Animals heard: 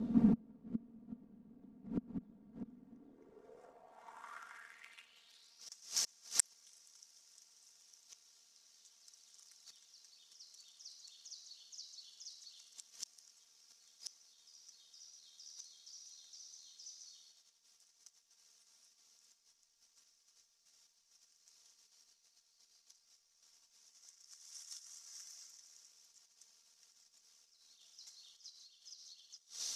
Ovenbird